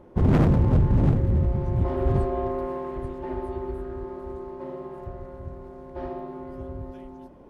Moscow Cathedral Christ the Saviour
The bells chiming on a windy evening at Moscow Cathedral of Christ the Saviour